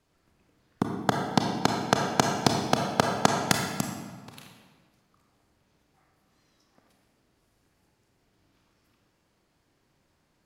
Cracking almonds - mv88
Cracking almonds with a stone and eating them in the countryside in Marata. Recorded with my mobile phone with a Shure mv88 on July 2015. This sound has a matched recording 'Cracking almonds - h4n' with the same recording made at the same exact place and time with a Zoom h4n.
cracking, nature, stone